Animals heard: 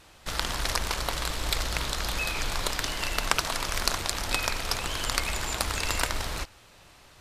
American Robin, Blackburnian Warbler